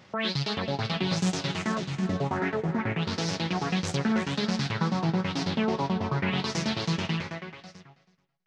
Psy Trance Loop - 138 Bpm 000
PsyTrance Loop psy goatrance goa